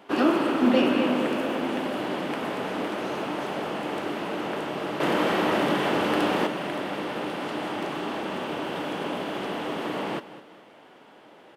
Sound of trains in the station